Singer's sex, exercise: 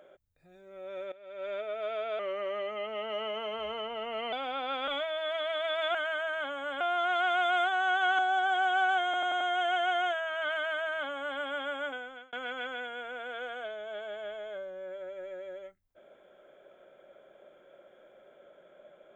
male, scales